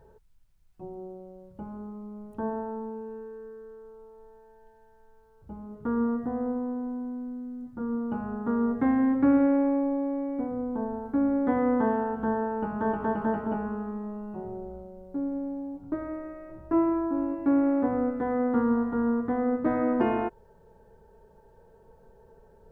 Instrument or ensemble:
solo piano